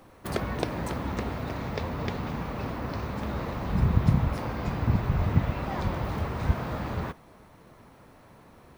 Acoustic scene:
residential area